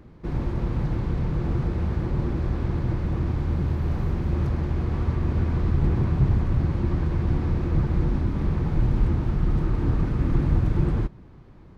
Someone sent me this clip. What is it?
HIGHWAY DRIVING exit idle IN LIGHT RAIN front
front pair of H2 in quad. Highway driving in light rain, exit with road thump(s), and then idle with light rain - no wipers. Toyota small car 100km down to 0. Windows shut but low level extraneous noise including plane passover.
automobile, car, drive, driving, engine, highway, idle, interior, light-rain, motor